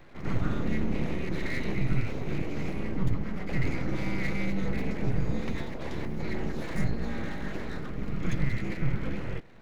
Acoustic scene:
car